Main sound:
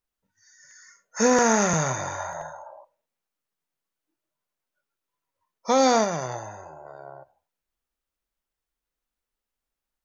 sigh